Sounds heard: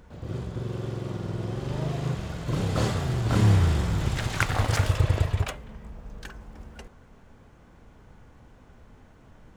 motorcycle, motor vehicle (road), vehicle